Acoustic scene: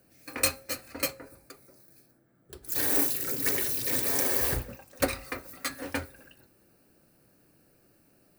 kitchen